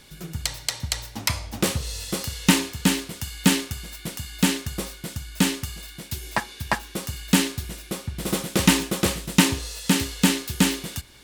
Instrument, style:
drum kit, afrocuban